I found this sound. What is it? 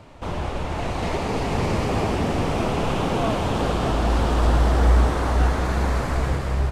Beach ambience
This sound was recorded at Copacabana beach, at Rio de Janeiro.
Only the sound of waves breaking in the beach can be heard most of time, but there are some fishers talking loud and screamming occasionally - there was a little boat arriving at the beach at 20 meters away from where I was recording.
I used a Saffire PRO 24 audio interface as a preamplifier and A/D converter, and a Tascam DR 100 MKII recorder to record the resulting SPDIF stream. The sound was recorded using a Sennheiser Me67 shotgun mic mounted into a MZW70 blimp windscreen with a MZH70 deadcat. The microphone was at a point 10 meters away from the surf line, pointed directly to the sea.
ambience, beach, sea